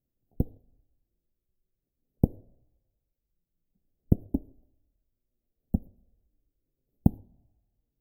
Hits to the mat
box, boxing, mat, Hits